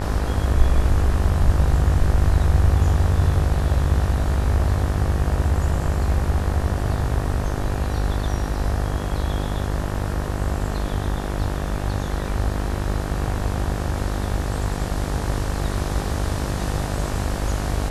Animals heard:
American Goldfinch, Song Sparrow